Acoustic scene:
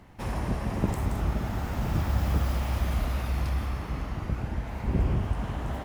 street